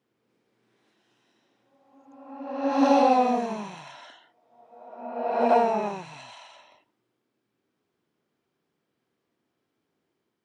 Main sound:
sigh